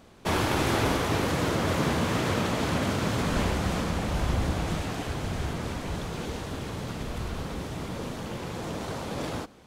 storm sea close
Heavy wind recorded at the coast of western Norway